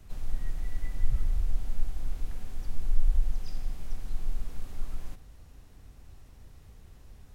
Yanga Station Atmos
A short atmos taken by the Murray River at Yanga Station. I would have liked to have recorded a much longer atmos but i had about a dozen people standing around trying to be quiet. They did a good job.
Recorded using my Zoom H4 with a Rycote wind sock.
ambience, Yanga-Station, field-recording, atmos, nature, insects, birds, Murray-river, Murray, Yanga, atmosphere, river, Australia, australian